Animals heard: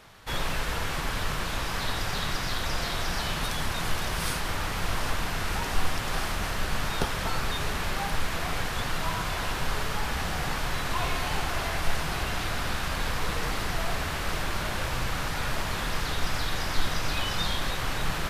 Hermit Thrush, Ovenbird